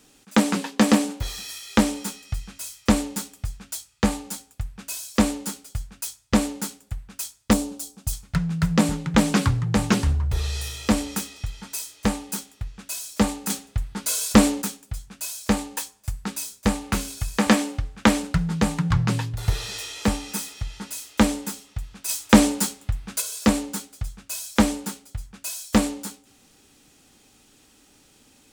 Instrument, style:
drum kit, soul